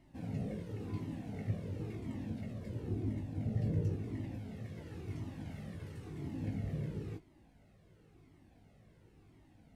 Storm Rain from Porch perspective
Storm Rain from Porch
recorded on a Sony PCM D50
xy pattern
from, Porch, Rain, Storm